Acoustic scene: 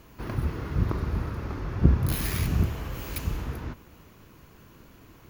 street